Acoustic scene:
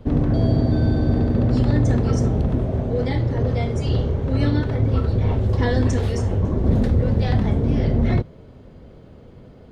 bus